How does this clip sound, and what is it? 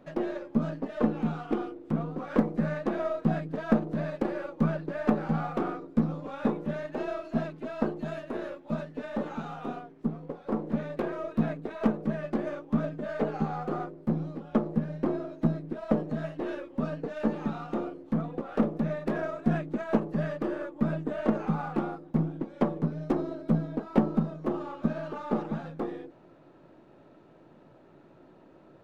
Wedding song
Arabic, Drums, grooup, men